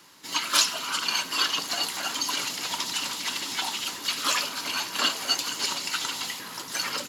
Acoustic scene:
kitchen